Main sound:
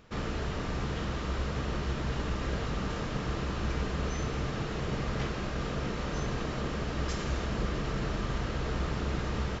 fan